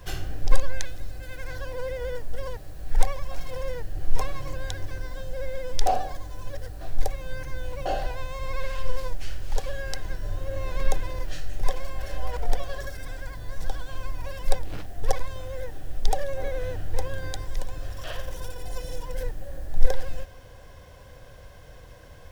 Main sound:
mosquito